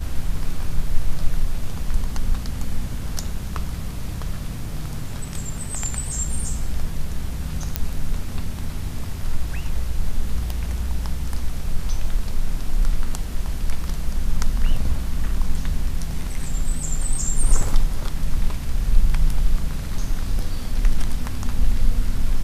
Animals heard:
Black-throated Green Warbler, Blackburnian Warbler, Swainson's Thrush, Unknown